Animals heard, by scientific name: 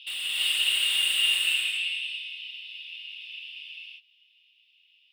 Diceroprocta grossa